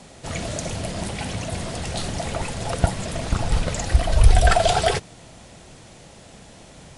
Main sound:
rain